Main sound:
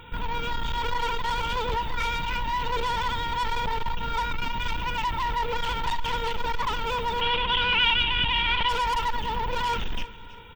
mosquito